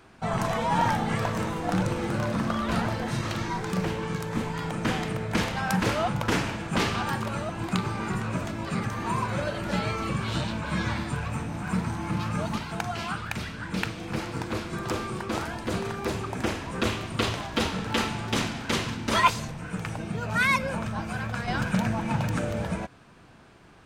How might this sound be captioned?
Praça do Jardim Grande
Longitude: - 38.96527112
Latitude: - 12.60248032
Elevação: 8 m
Local: Jardim Grande
Bairro: Centro
Data: 10\06\16
Hora: 10:10
Descrição: Crianças dançando no jardim musica indiana
Gravador: Sony D50
Tags (palavras-chave): Cachoeira Jardim Grande Crianças dançando
Duração: 02:00
Autor: Gilmário e Wesley